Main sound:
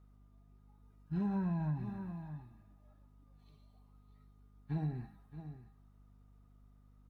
sigh